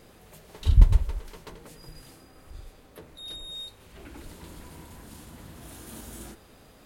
Sound of an elevator recorded at UPF Communication Campus in Barcelona.
campus-upf, elevator, elevator-door, UPF-CS14